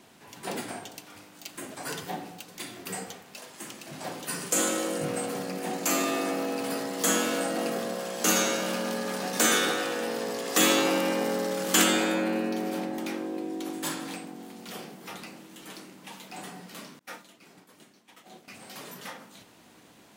clock scape bad iburg
Recorded with the iPhone (iTalk App) in the clock museum Bad Iburg close to Osnabrück, Germany. I walked through the room while recording.
sound, ticking, clockworks, bell, clock, museum, tac, chime, tic